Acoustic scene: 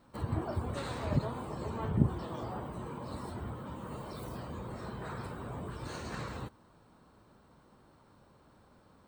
park